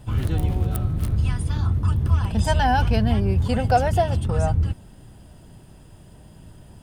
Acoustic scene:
car